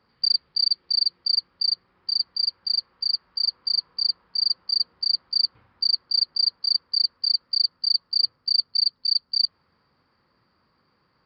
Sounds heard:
cricket, insect, wild animals, animal